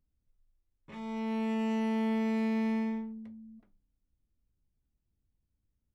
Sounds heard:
bowed string instrument, musical instrument, music